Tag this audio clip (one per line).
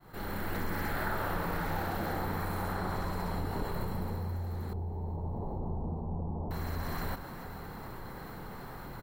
roads
field-recording
cars
crickets
at822
brush
bugs
nture
bridge
motor
engine
austin